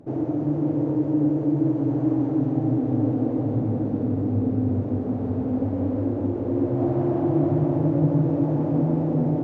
Halloween - Graveyard At Night Howling Wind
wind howling through graveyard at night
Halloween, eerie, scary, night, graveyard, howling, wind